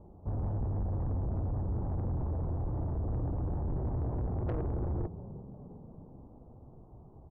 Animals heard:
Common Yellowthroat, Gray Catbird